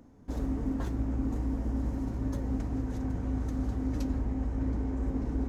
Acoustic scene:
bus